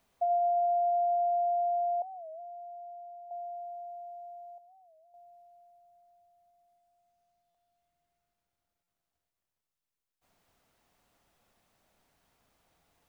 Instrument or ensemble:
vibraphone